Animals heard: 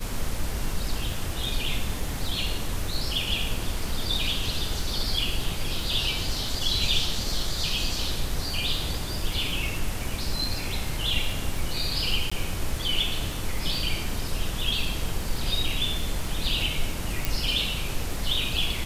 Ovenbird, Red-eyed Vireo